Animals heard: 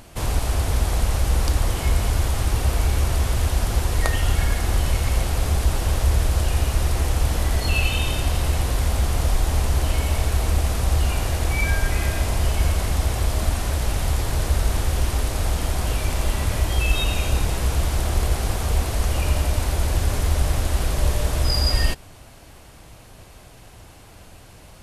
Brown-headed Cowbird, Wood Thrush